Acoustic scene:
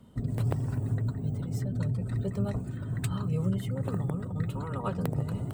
car